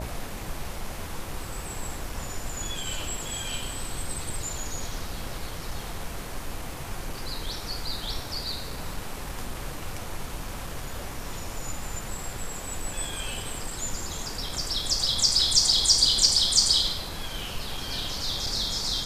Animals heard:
Blue Jay, Common Yellowthroat, Golden-crowned Kinglet, Ovenbird